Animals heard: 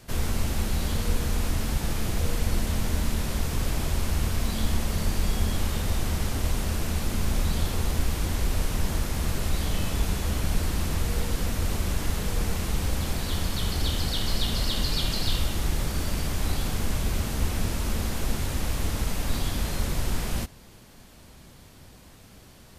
Black-throated Green Warbler, Hermit Thrush, Mourning Dove, Ovenbird, Yellow-bellied Flycatcher